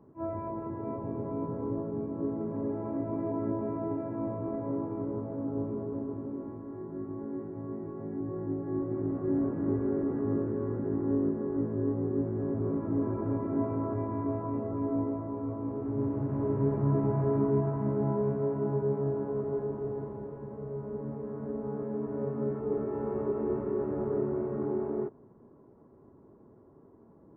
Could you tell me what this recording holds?
This sound or collaborations of other sounds was made using FL Studio 11 along with "Paul's Extreme Sound Stretch". Various VST's effects were applied to these sounds before stretching. This sound may or may not have been altered via stretching, panning, Equalization, Parametric EQ, Reverb, Delay, Distortion, Filtering/Lows/Highs/Mid's, Layering, chopping and many other sound manipulation techniques.
Extended version..
Elementary Wave 11v2